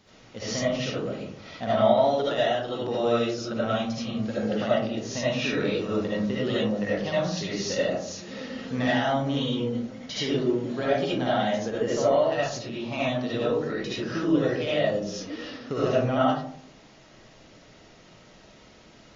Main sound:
speech